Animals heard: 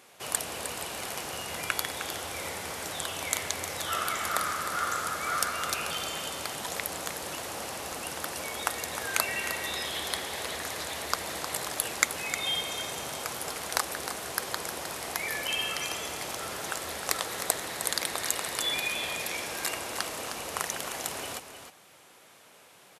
American Crow, Northern Cardinal, Northern Flicker, Wood Thrush